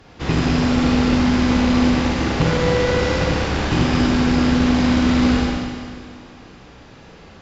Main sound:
slide rail